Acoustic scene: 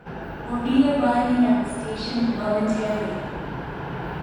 subway station